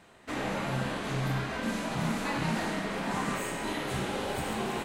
Tokyo - arcade center floor 1 CsG
ambience, arcade, japan, sega, tokyo